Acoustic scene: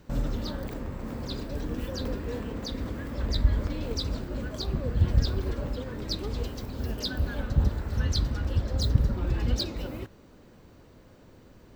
park